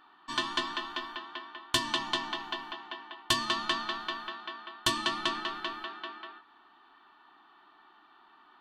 the effected sound of tapping the metal bowl of kitchen scales